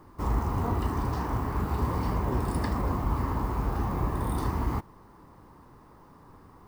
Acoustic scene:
park